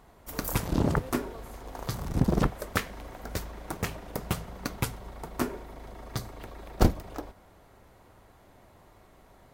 Sonic Postcard SPS Isolde
Belgium, Postcard